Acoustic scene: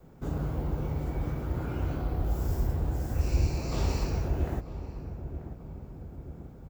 residential area